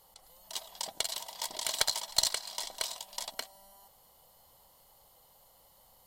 Recording of automatic change counter recorded direct with clip on condenser mic. From inside on the bottom with coins.